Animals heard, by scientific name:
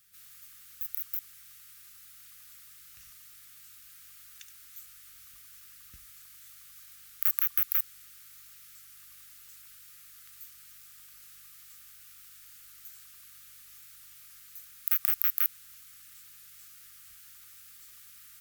Poecilimon propinquus